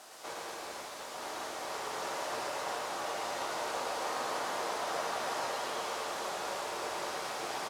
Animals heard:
Black-throated Green Warbler